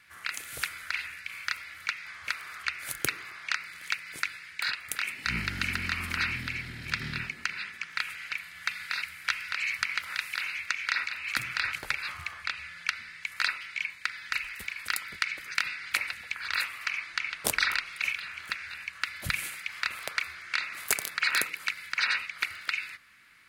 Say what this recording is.
Used as an audio set piece in a zombie-infested forest maze in an amusement park.